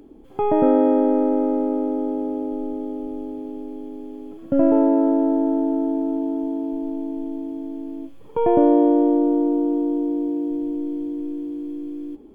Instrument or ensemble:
electric guitar